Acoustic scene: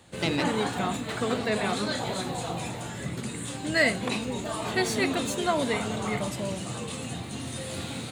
crowded indoor